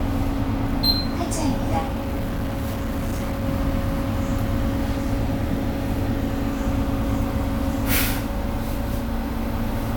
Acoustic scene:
bus